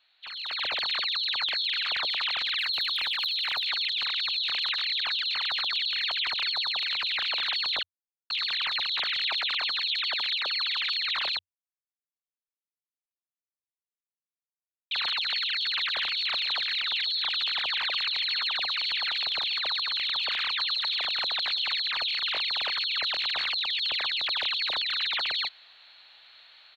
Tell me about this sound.
fast whistlers
testing new generator. this one seems to imitate geomagmetic whistlers.
experimental, drone